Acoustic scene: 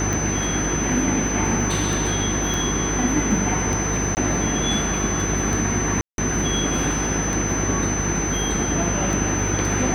subway station